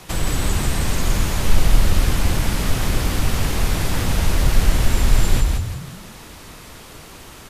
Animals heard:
Golden-crowned Kinglet, Mountain Chickadee